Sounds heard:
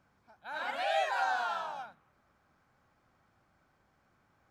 cheering, human group actions